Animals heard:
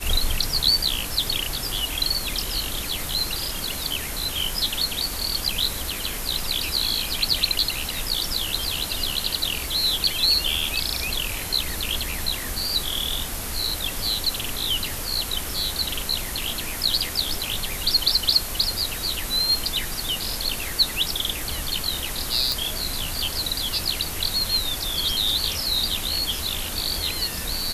Eurasian Skylark, Hawaii Amakihi